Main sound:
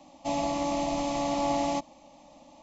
fan